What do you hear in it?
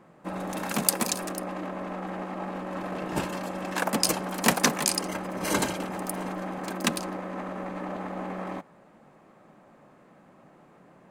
A refrigerator running out of ice while filling a glass cup.